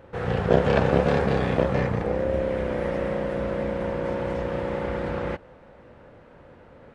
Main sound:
motorcycle